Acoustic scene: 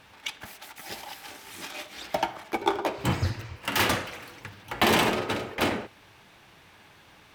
kitchen